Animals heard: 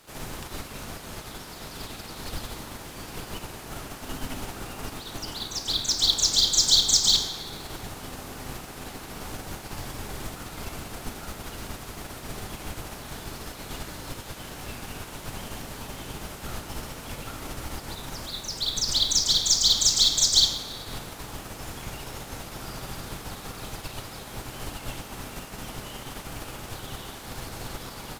American Crow, American Goldfinch, American Robin, Common Yellowthroat, Ovenbird